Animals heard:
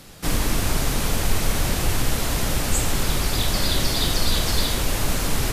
Ovenbird, Unknown